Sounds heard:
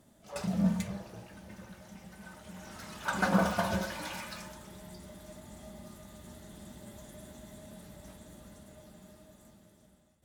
toilet flush, domestic sounds and home sounds